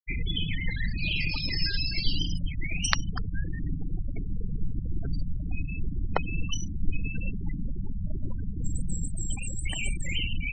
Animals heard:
Black-and-white Warbler, Black-throated Green Warbler, Eastern Wood pewee, Ovenbird, Red-breasted Nuthatch, Rose-breasted Grosbeak